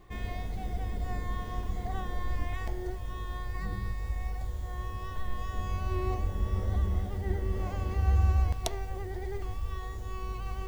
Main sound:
mosquito